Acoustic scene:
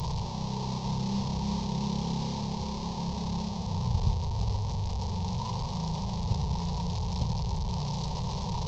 residential area